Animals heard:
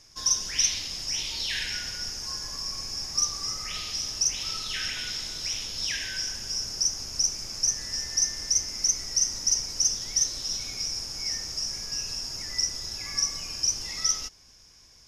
Black-capped Becard, Black-faced Antthrush, Dusky-capped Greenlet, Hauxwell's Thrush, Screaming Piha, unidentified bird